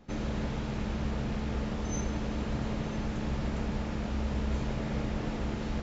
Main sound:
fan